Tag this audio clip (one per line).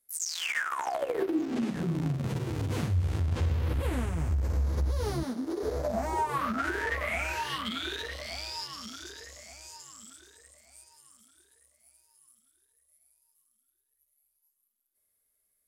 weird
sweep
fx
future
sound-design
soundeffect
synth
freaky
acid
sci-fi
digital
electronic
sfx